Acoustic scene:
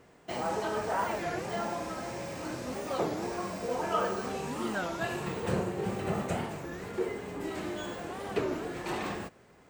cafe